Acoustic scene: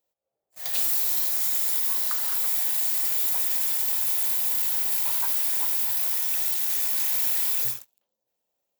restroom